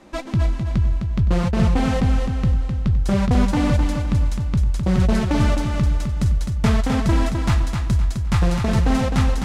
Trance-synth-loop-2
trance, synth, loop